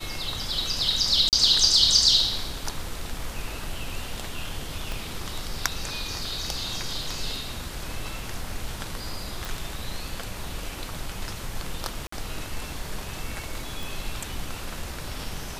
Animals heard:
Black-throated Green Warbler, Eastern Wood pewee, Hermit Thrush, Ovenbird, Red-breasted Nuthatch, Scarlet Tanager